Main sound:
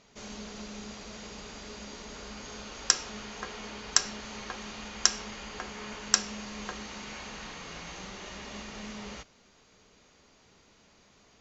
valve